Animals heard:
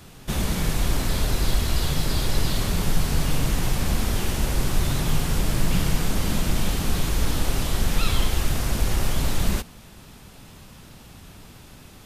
Ovenbird, Yellow-bellied Sapsucker